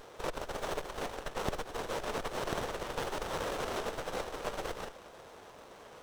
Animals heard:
Hermit Thrush, Red-eyed Vireo